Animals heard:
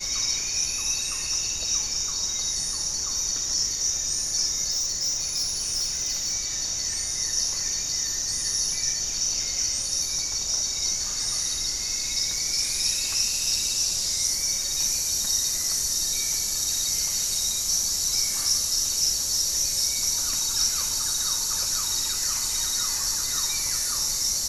Black-faced Antthrush, Buff-breasted Wren, Goeldi's Antbird, Gray-fronted Dove, Hauxwell's Thrush, Paradise Tanager, Striped Woodcreeper, Thrush-like Wren